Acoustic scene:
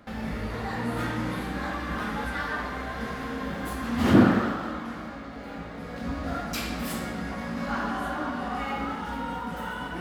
crowded indoor